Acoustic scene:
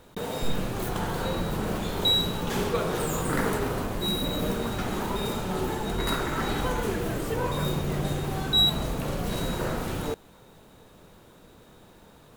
subway station